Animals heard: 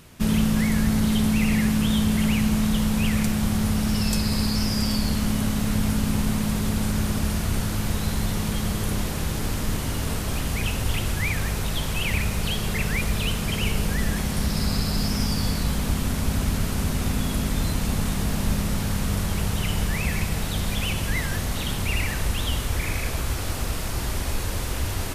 Black-headed Grosbeak, Orange-crowned Warbler